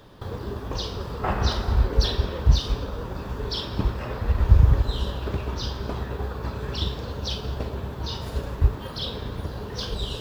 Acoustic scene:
residential area